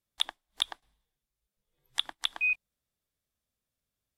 SiemensM55-key-click
Physical sound of clicking cellphone keys. Physical popping sound, finally one electronic beep. A little hissing.
Siemens M55 mobile phone recorded with a RØDE Videomic from close range. Processed slightly for lower noise.
beep, cellphone, click, key